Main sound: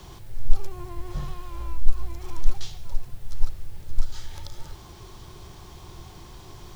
mosquito